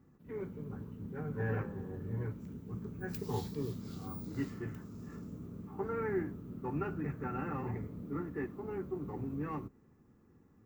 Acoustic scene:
car